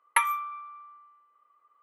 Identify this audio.
childs-toy cracktoy crank-toy metal musicbox toy
cracktoy, crank-toy, toy, metal, childs-toy, musicbox